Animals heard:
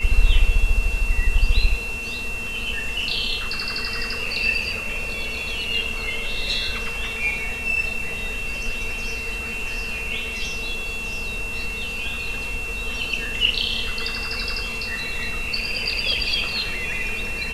Apapane